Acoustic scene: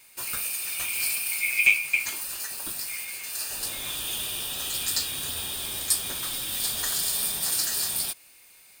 restroom